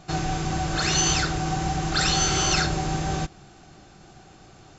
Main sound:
slide rail